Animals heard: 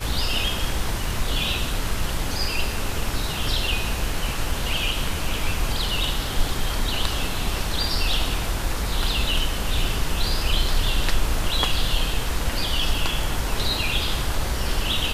Red-eyed Vireo